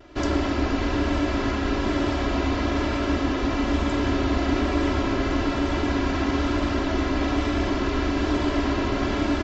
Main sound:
pump